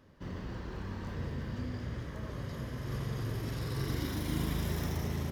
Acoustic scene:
residential area